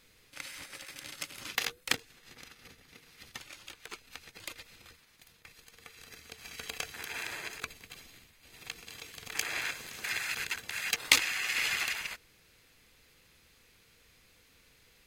Queneau frot metal 13
prise de son de regle qui frotte